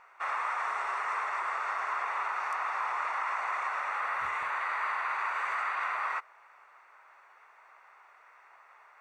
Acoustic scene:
street